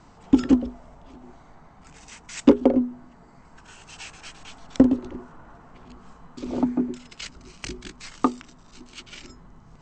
Apples slicing
Foley used as sound effects for my audio drama, The Saga of the European King. Enjoy and credit to Tom McNally.
This is a succession of sounds of me cutting up a raw apple with an almost sharp knife above a chopping board. There's an interesting wrenching / tearing sound of the cellulose fibres separating and a jaunty bomp as they fall onto the board. The sounds can be useful for SFX of breakages, scrapes and organic monster sounds. Would probably sound interesting when slowed down. The track needs some cleaning up as some traffic sounds are audible in the background.